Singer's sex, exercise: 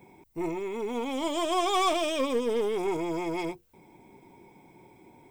male, scales